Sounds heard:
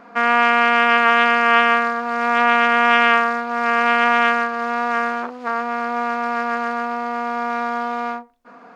trumpet, brass instrument, musical instrument, music